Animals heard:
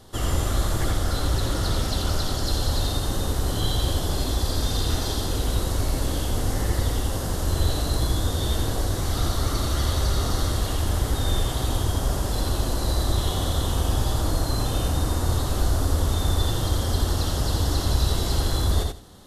Black-capped Chickadee, Ovenbird, Red-eyed Vireo, Veery